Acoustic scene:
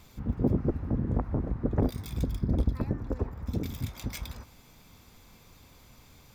residential area